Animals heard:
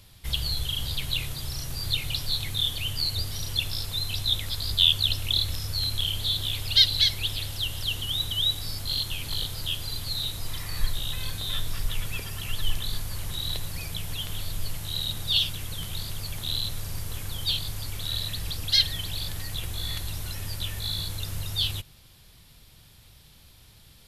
Erckel's Francolin, Eurasian Skylark, Hawaii Amakihi